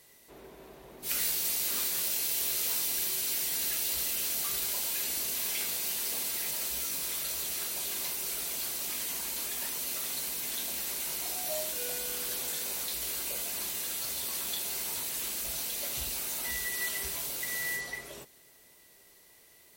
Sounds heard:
bell ringing, microwave, running water